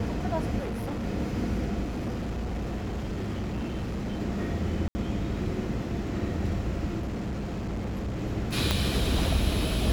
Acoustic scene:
subway